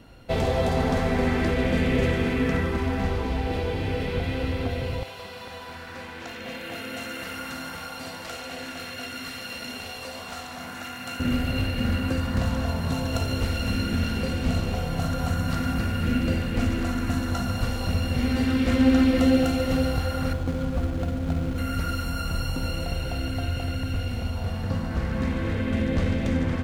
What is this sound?
Strings and Drums
This is a combination of Drum Rhythms and Smooth strings, both made from the same midi files but processed through the daw differently. An upbeat cinematic sound with some forward momentum.
atmosphere, improvised, music, pad, rhythm, synth, warm